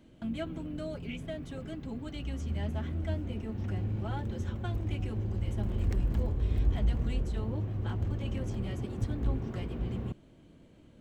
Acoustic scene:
car